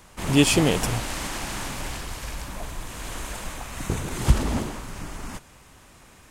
mare sardo2
i was close to the sea , a calm sea
water, Sardegna, waves, sea